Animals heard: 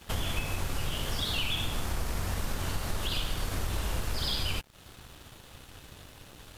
Red-eyed Vireo, Scarlet Tanager